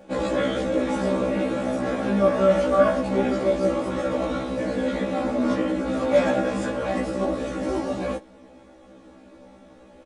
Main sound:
speech